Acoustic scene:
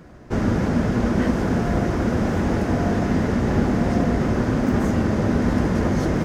subway